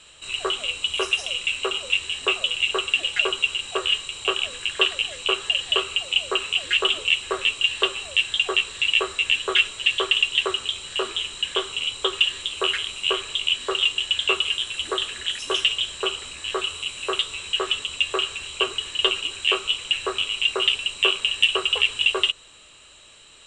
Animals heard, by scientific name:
Boana bischoffi, Boana faber, Physalaemus cuvieri, Sphaenorhynchus surdus